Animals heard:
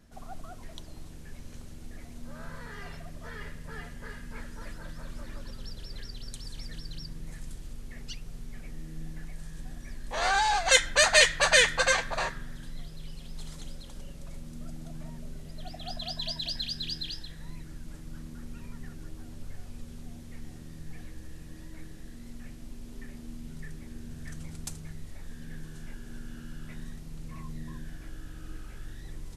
Erckel's Francolin, Hawaii Amakihi, Wild Turkey